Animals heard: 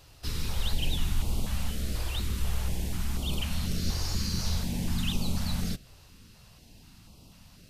Indigo Bunting, Red-eyed Vireo, Unknown